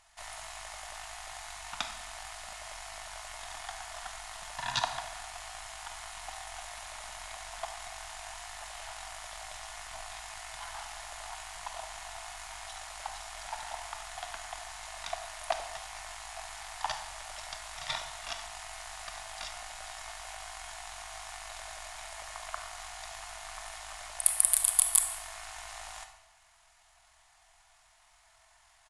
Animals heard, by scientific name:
Poecilimon deplanatus